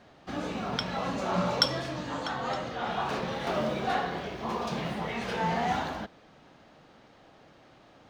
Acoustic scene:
cafe